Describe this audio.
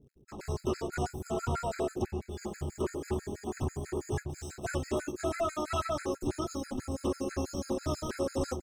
it recorded from: Halilurrahman Mönchengladbach Germany Dergah
Song is Turkish
Songer Sufi is: Faysal